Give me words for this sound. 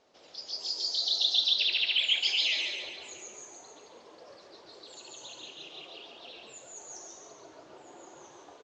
Pine forest ambiance in spring. Birds (mostly Chaffinch, Serin, Blackbird and Warblers), wind on trees and some falling drops. This sample is very dynamic (for a nature recording), as the Chaffinch was a powerful singer and it was quite clos (other birds sound bewildered, actually). A clean, but not exactly relaxing sample.
Sennheiser MKH30+MKH60 into Shure FP24 and Edirol R09 recorder. Done near Hinojos, S Spain, around 10:30AM